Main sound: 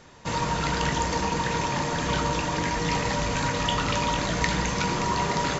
pump